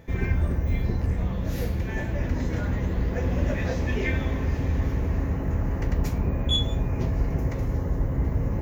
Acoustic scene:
bus